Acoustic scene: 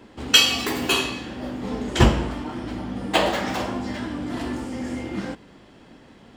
cafe